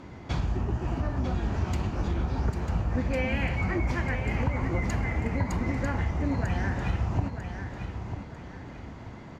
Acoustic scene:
park